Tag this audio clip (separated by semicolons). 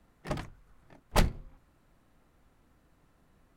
door; car